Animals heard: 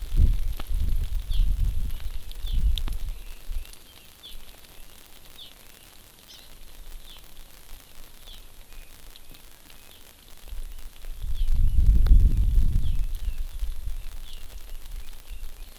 Hawaii Amakihi, Red-billed Leiothrix